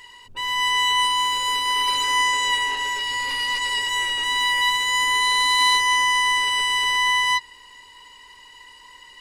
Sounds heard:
bowed string instrument, musical instrument, music